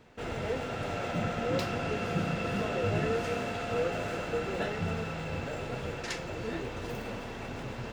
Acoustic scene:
subway